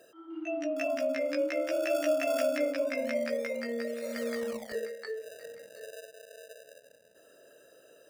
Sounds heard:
marimba and xylophone, mallet percussion, percussion, musical instrument, music